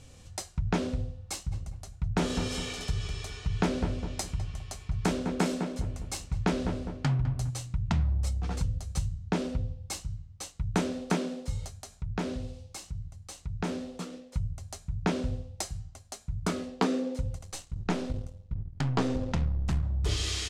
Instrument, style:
drum kit, neworleans